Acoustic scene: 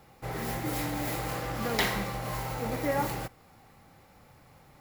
crowded indoor